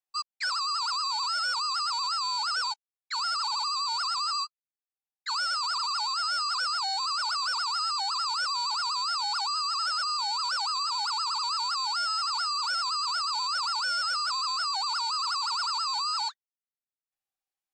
Creepy Ring Modulation (Hellraiser style)
Attempt to recreate the ringmod effect that sounds the first time the cenobites appear in the 1987 original Hellraiser movie. Recreated with a Roland JD-Xi + Protools + Roland Quad-Capture.
1987, Ring, effect, synth, Modulation, creepy, Hellraiser, Ring-Modulation, fx